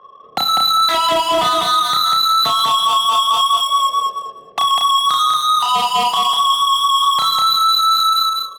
melody dist guitarish 114bpm
synth melody through a guitar gt6 multi fx